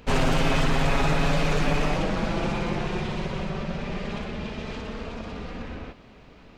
recording a very close flyby of a Blackhawk Helicopter. I was try to record lake noises and could not get to my preamp control fast enough to turn it down to avoid distortion.
lake, flyby